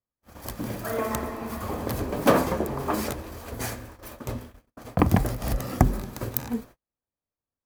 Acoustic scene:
elevator